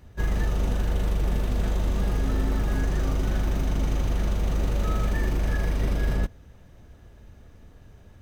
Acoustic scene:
bus